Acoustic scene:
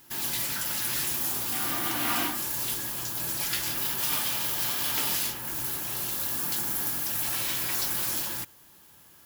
restroom